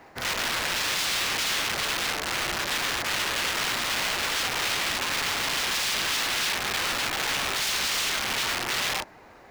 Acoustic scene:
subway station